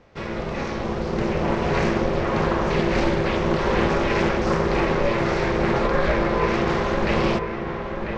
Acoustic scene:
cafe